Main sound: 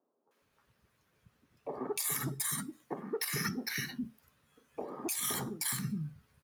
cough